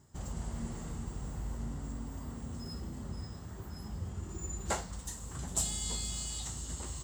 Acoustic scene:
bus